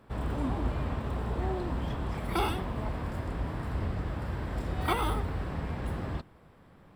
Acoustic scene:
park